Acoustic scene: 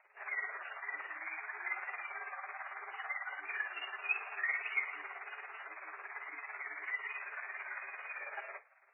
park